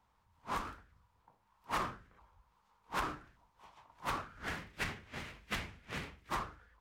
Airy Whooshes
Processed whoosh recordings for your motion graphic, fight scenes... or when you just need a little whoosh to you sound design :) Add reverb if needed and it's ready to go.
If you use them you can send me a link.
Whoosh, processed, powerful, heavy, Airy, fly-by, fast